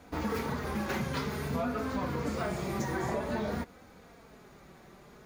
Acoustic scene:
cafe